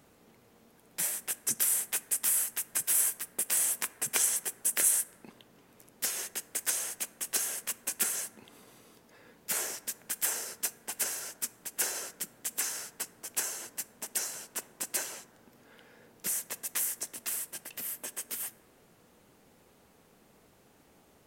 An array of various hi-hat SFX. Good for beatbox loops or whatever you so please - all done with my vocals, no processing.
beatbox, drums, drumset, loop, looping, loops, tribal